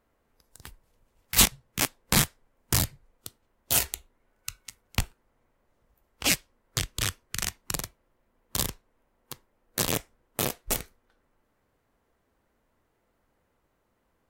Fabric ripping and tearing